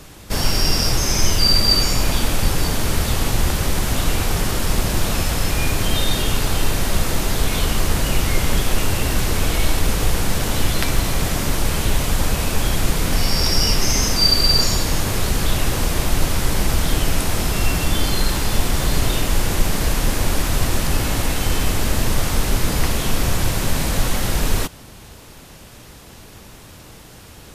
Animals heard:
American Robin, Black-throated Green Warbler, Hermit Thrush